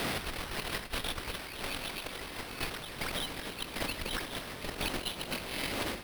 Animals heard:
Eurasian Skylark